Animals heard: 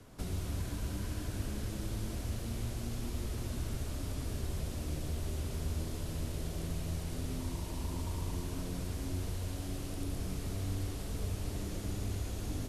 unidentified bird